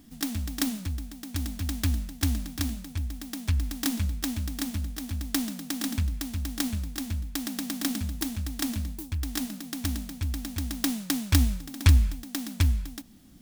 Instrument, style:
drum kit, jazz